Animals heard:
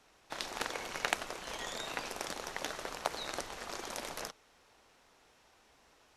Iiwi